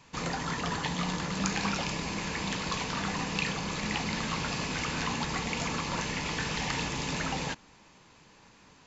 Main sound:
pump